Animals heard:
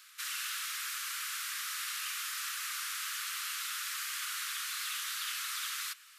Ovenbird